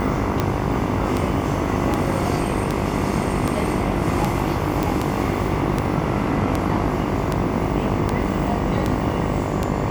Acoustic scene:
subway